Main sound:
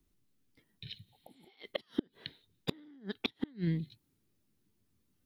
throat clearing